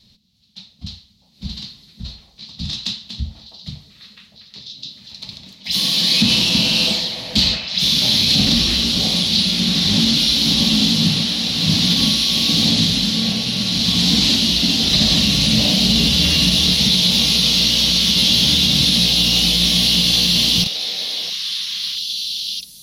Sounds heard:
footsteps, vacuum cleaner